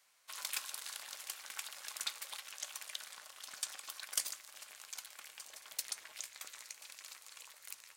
An egg is cracked and put into a pan of burning hot oil.
eggs, cooking